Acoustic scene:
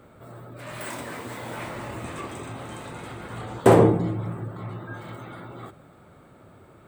elevator